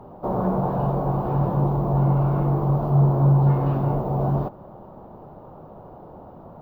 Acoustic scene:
elevator